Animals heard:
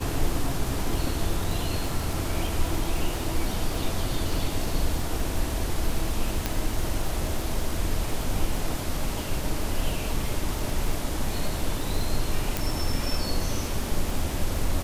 American Robin, Black-throated Green Warbler, Eastern Wood pewee, Ovenbird, Red-breasted Nuthatch